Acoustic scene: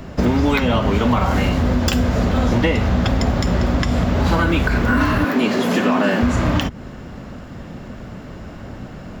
restaurant